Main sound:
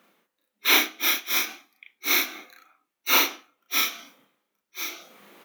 sniff